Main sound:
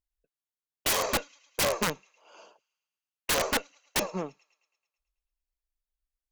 cough